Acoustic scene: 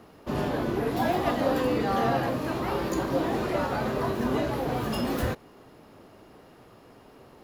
restaurant